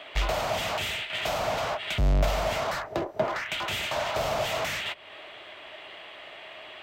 Drum Loop
124 BPM
Key of F Minor